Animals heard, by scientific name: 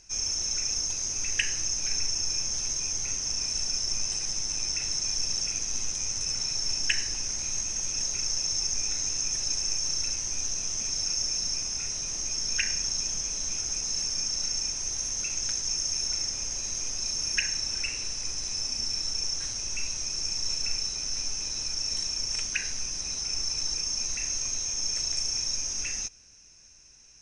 Leptodactylus podicipinus